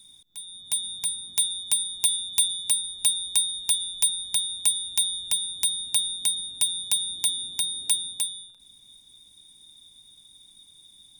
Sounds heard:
bicycle bell, bell, alarm, bicycle, vehicle